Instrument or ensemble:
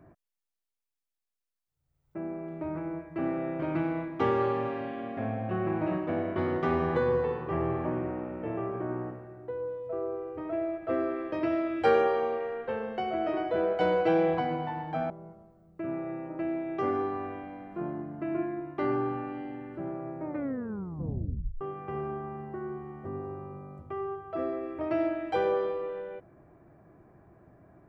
solo piano